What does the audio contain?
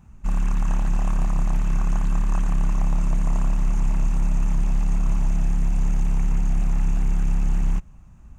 a small electric milk frother in action.
2x piezo-> TC SK48.
small, frother, coffee, milk, piezo, electric